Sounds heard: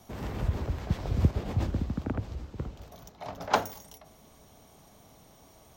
door open close, keychain